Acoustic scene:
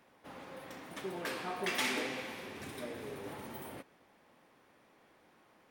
subway station